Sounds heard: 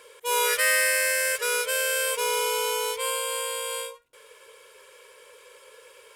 harmonica, musical instrument, music